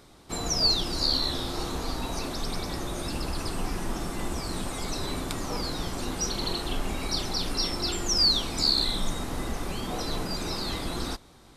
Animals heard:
Rufous-collared Sparrow